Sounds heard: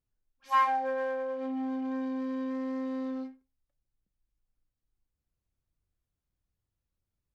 wind instrument and woodwind instrument, musical instrument, music